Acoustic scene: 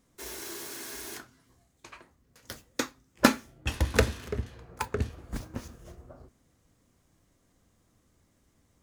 kitchen